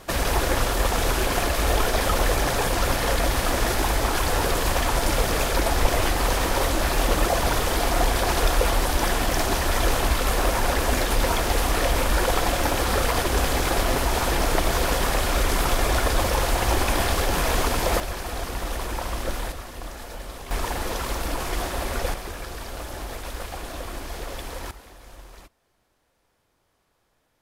Just a waterfall
stream, flow